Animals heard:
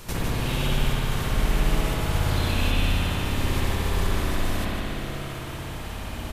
Red-eyed Vireo